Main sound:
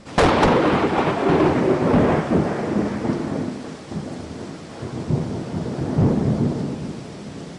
thunder